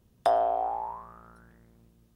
jaw harp12
Jaw harp sound
Recorded using an SM58, Tascam US-1641 and Logic Pro
jaw, twang, harp, funny, bounce, boing, doing, silly